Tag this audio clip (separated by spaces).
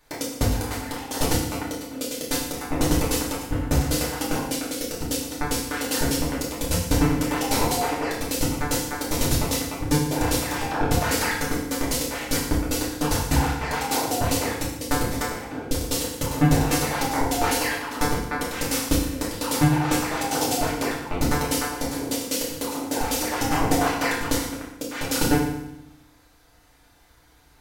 electronic bass modular synth kick beat digital techno snare synthesizer